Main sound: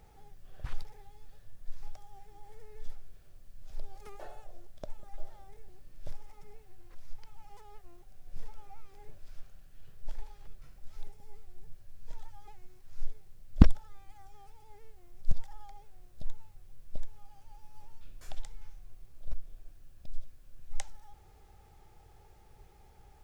mosquito